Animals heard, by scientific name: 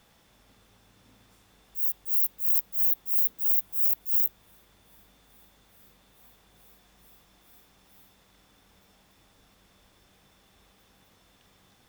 Uromenus brevicollis